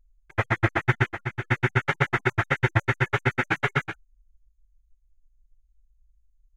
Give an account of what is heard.
Sound like blowing through a tube, bottle effect.
congatronics, samples, tribal